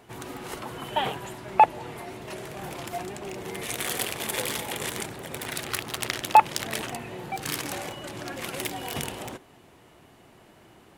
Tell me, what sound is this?
Scanning groceries at a supermarket self-service checkout
Beep, Beeping, Checkout, Scan, Scanner, Scanning, Self-Service, Supermarket